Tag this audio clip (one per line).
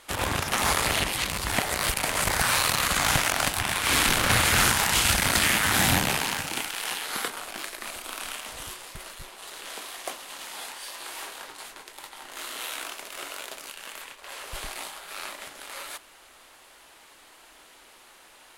cardboard
creased
horror
strange